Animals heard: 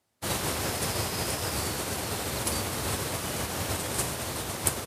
Orange-crowned Warbler